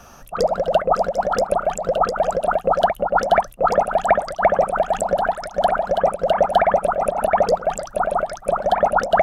hg bubbling 2
Bubbles piped through HourGlass.
boiling, bubbles, bubbling, drip, dripping, drops, liquid, water